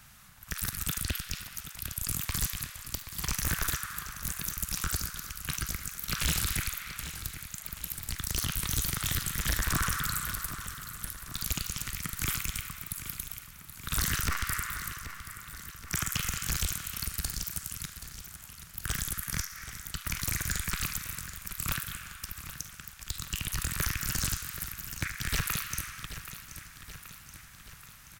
Schmatzschmatz proc
The sound of noodles (with sauce) touched by a spoon. Recorded with two RHODE NT 5 directly into a Presonus Firepod. Processed with SubBass and Reverb/Hall.
disgusting, larva, noise, noodles, processed, schmatz